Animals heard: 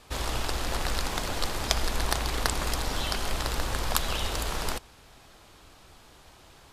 Red-eyed Vireo